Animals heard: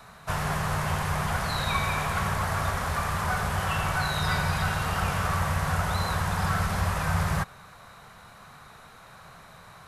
Baltimore Oriole, Canada Goose, Eastern Phoebe, Red-winged Blackbird